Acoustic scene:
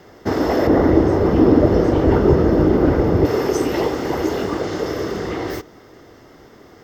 subway